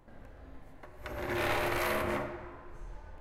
SonicSnap SASP RocBertranOriol
Field recordings from Santa Anna school (Barcelona) and its surroundings, made by the students of 5th and 6th grade.
cityrings, santa-anna, sonicsnaps, spain